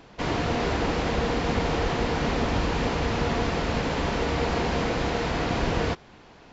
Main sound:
fan